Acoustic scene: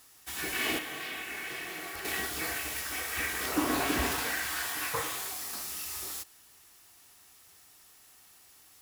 restroom